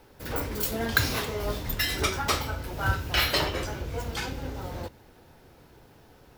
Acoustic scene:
restaurant